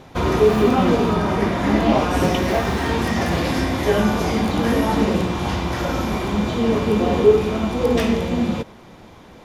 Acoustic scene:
cafe